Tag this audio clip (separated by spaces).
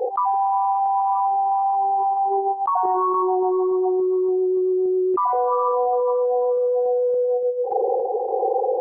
ambient bell chill chords fun hip-hop keys loop progression summer synth trap tyler tyler-the-creator